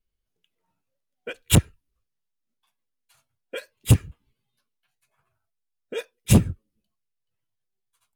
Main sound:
sneeze